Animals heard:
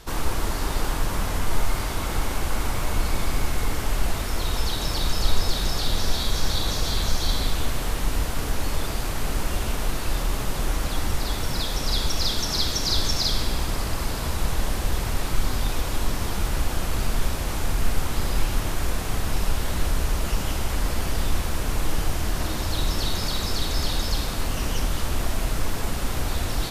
American Robin, Ovenbird, Pileated Woodpecker, Pine Warbler, Red-eyed Vireo